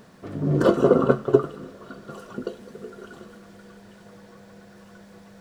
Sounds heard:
sink (filling or washing), domestic sounds and home sounds